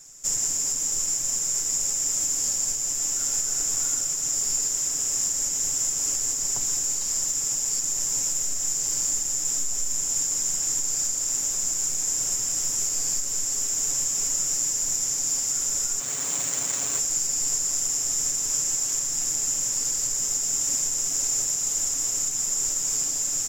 Stereo field recording taken at 6:30PM deep in the woods of rural North Carolina on the eastern seaboard of the United States. Largely free of human sounds.